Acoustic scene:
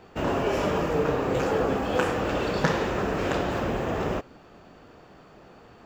crowded indoor